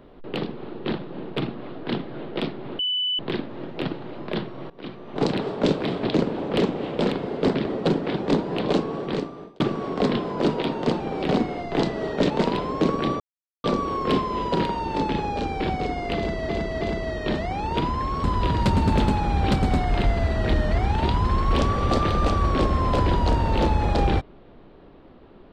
A sound of marching and running people. With air horn and gunfire